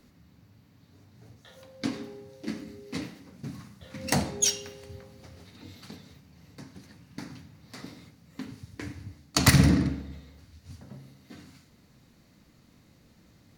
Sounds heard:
bell ringing, door open close, footsteps